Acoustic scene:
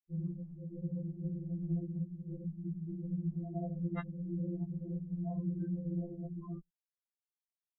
residential area